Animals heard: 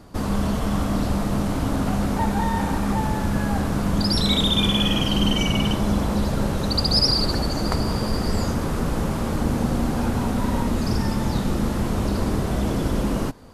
Streak-headed Woodcreeper, Tropical Kingbird